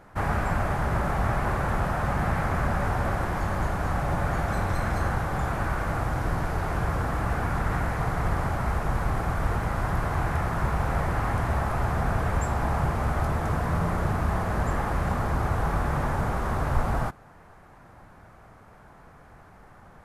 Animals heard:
Black-capped Chickadee, unidentified bird